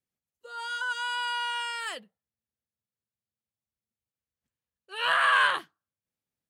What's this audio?
Screams of a female warrior on the battle field. Encouraging her companions forward, taking blows, giving blows and hacking something to pieces. #adpp
Recorded using a RODE NT-1 Microphone through a UK=r22-MKII interface using REAPER.
I recorded this within a blanket fort to reduce external noise and potential echo.